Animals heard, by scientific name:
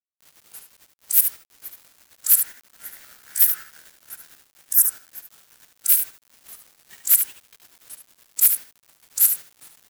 Eupholidoptera uvarovi